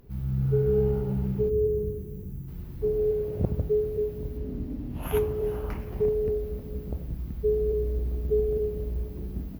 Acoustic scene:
elevator